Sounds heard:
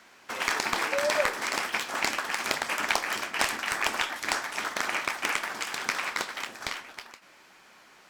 applause, cheering, human group actions